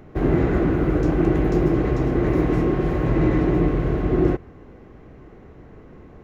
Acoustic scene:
subway